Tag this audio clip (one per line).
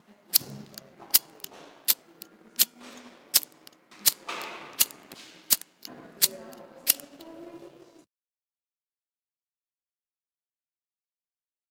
Library
Sound
Open
OWI
Window